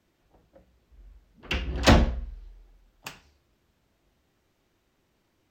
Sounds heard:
door open close, light switch